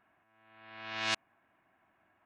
I generated a "pluck" with audacity at note 45, gradual decay, and reversed it. Maybe you could add this at the end of a song as a strange ending, to be cool or something.